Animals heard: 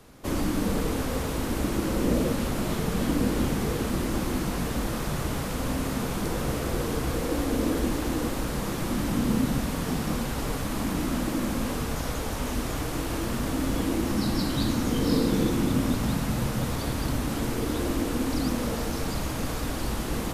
Dusky Flycatcher, Fox Sparrow